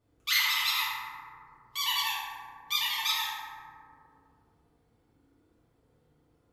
Dog squeak toy
A squeaker toy that my dog enjoys a great deal. Captured with yeti mic.
ball, dog, squeak, squeaker, squeeze, toy